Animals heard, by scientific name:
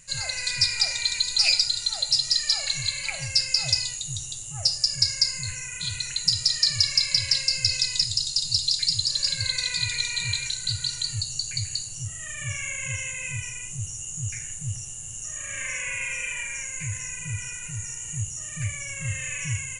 Dendropsophus nanus, Leptodactylus podicipinus, Physalaemus albonotatus, Physalaemus cuvieri, Pithecopus azureus